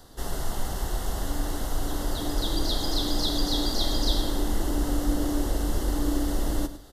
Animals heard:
Ovenbird